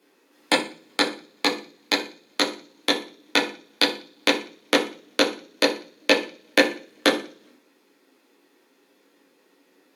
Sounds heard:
hammer, tools